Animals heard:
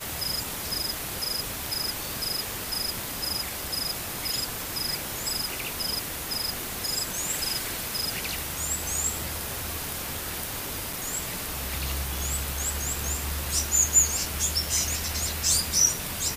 African Gray Flycatcher, Red-cheeked Cordonbleu